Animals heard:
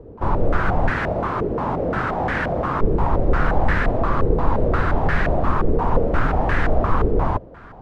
Ovenbird